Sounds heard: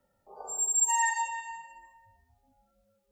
squeak